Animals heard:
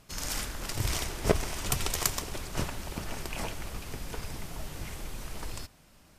Black-throated Green Warbler